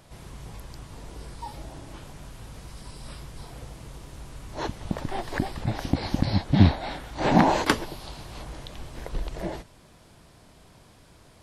My English Bulldog sniffing the microphone on the digital recorder
bulldog, bulldogge, dog, sniff, snort